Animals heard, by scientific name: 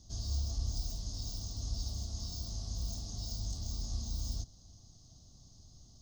Ctenodecticus major